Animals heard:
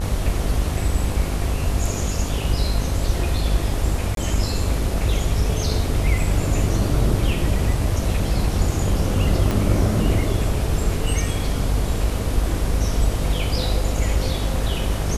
Black-capped Chickadee, Gray Catbird